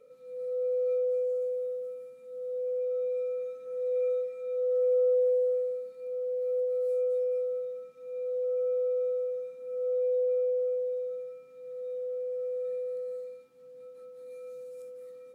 Aud 8” crystal bowl
8” crystal bowl tap
bowl, crystal, tap